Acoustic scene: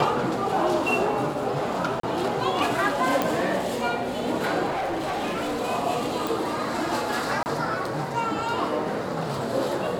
crowded indoor